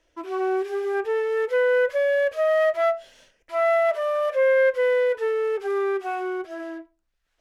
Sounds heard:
wind instrument and woodwind instrument, musical instrument, music